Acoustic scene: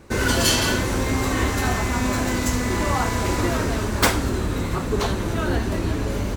cafe